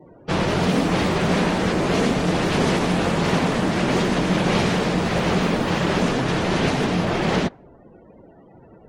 Windrad - Parsteiner See - 201107
Wind wheel close-by lake Parstein. Germany (County Brandenburg).